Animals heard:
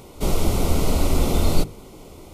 Winter Wren